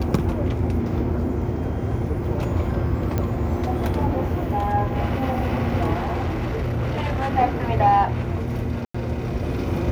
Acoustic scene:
subway